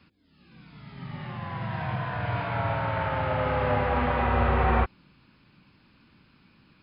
Creative Sounddesigns and Soundscapes made of my own Samples.
Sounds were manipulated and combined in very different ways.
Enjoy :)
Atmospheric, Bending, Cinematic, Crescendo, Cymbal, Dimension, Folding-Space, Sci-Fi, Sound-Effect, Soundscape, Space, Spooky, Strange